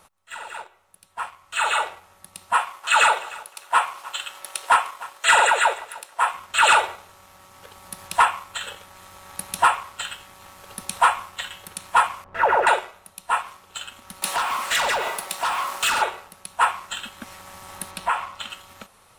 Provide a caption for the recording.
bubble shooter 161010
16.10.10: the bubble shooter sound. my office. during of the PhD defence preparations.
Poznan, Poland
game, shhoting, internet, home, computer